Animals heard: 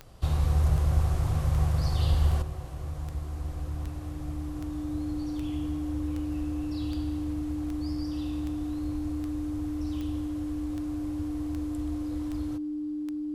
Red-eyed Vireo